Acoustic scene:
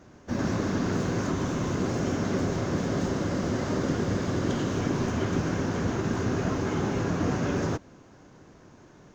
subway